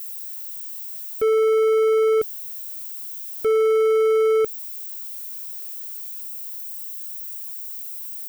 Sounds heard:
telephone, alarm